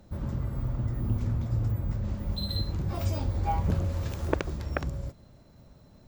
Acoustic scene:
bus